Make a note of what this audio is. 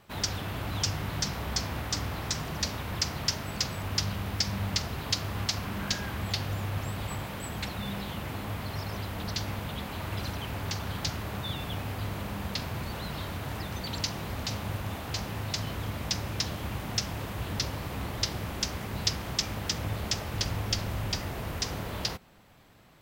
20180221 plane.over.forest
Rumble of an airplane overheading pine forest, with wind on trees and many bird (mostly Warbler) calls. Sennheiser MKH 60 + MKH 30 into Shure FP24 preamp, Tascam DR-60D MkII recorder. Decoded to mid-side stereo with free Voxengo VST plugin
airplane, birds, nature